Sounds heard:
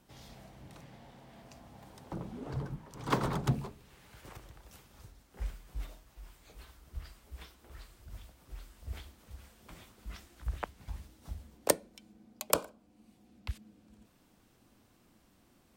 footsteps, light switch, window open close